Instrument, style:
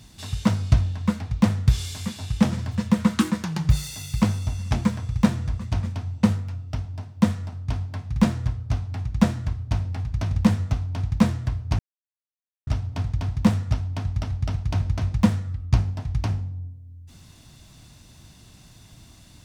drum kit, rock